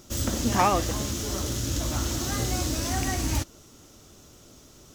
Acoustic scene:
crowded indoor